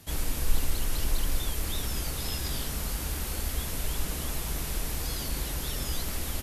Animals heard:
Eurasian Skylark, Hawaii Amakihi